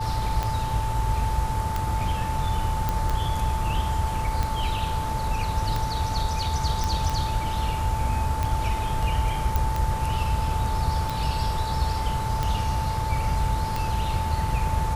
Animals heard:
Common Yellowthroat, Gray Catbird, Ovenbird, Red-eyed Vireo, Yellow Warbler